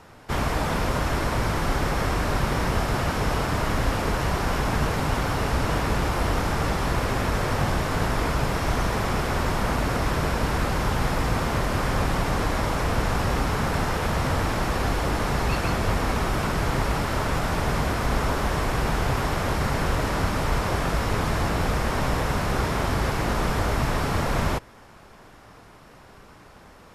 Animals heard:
Green Jay